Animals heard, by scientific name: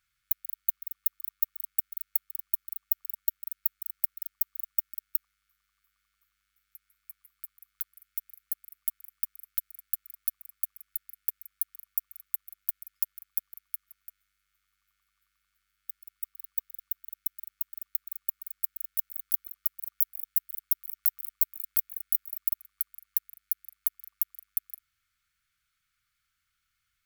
Barbitistes kaltenbachi